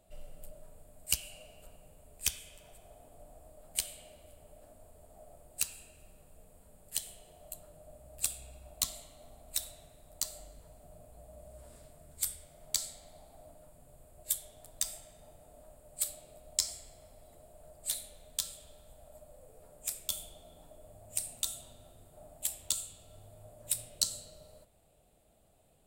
the sound of a lighter recorded a few times to get a bit of percussive tonal variation